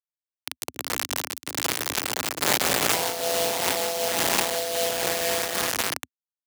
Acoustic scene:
crowded indoor